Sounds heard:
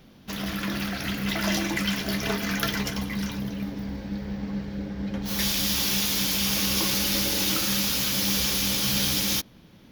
running water, toilet flushing